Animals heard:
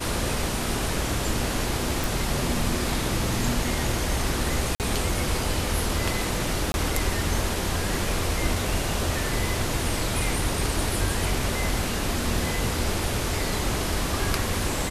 Chestnut-capped Brushfinch, Yellow-backed Oriole